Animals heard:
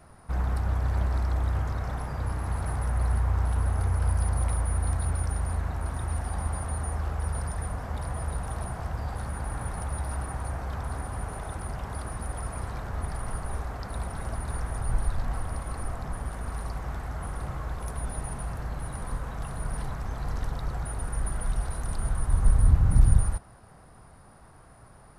Tufted Titmouse